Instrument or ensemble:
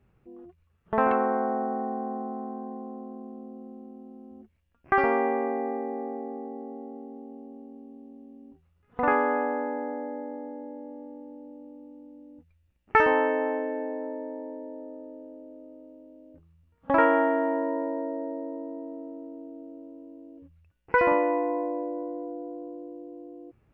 electric guitar